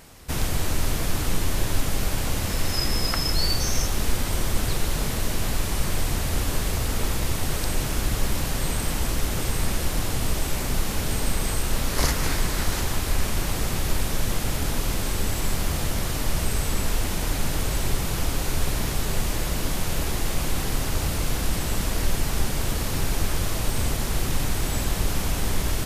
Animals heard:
Cedar Waxwing, Yellow-rumped Warbler